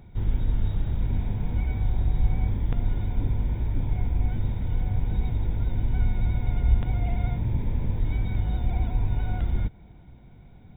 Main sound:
mosquito